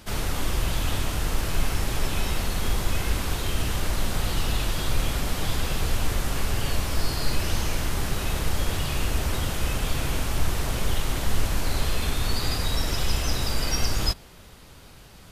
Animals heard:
Black-throated Blue Warbler, Red-breasted Nuthatch, Red-eyed Vireo, Winter Wren